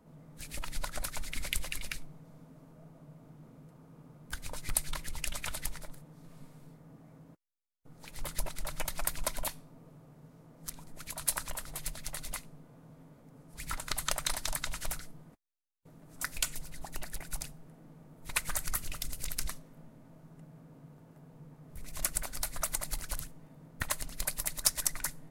A squishy shakey wet sound of lightly soaped and wet hands being rubbed together very quickly. 27 variations in wetness and "squishiness." Good for scrubbing hands (of course) or a dog shaking water off.